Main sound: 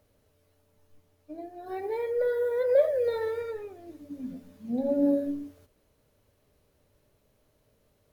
sigh